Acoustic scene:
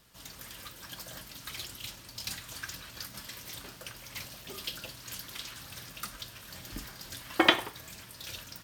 kitchen